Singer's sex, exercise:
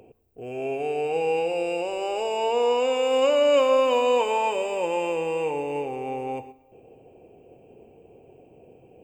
male, scales